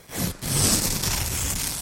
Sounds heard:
tearing